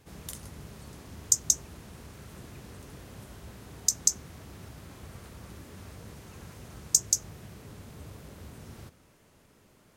meadow with foreground robin
calm meadow, south of France, end of the summer, 6 min.
insects, many flies, some grasshooper, different birs including pheasant (2.03).
A robin is arriving during the recording (3.10) and stays very next to us, on the right hand side, sometimes flitting.
2009
recorded with schoeps AB ORTF
recorded on soundddevice 744T
bird, grasshopper, robin, rural, meadow, insects, France, birds, nature, field-recording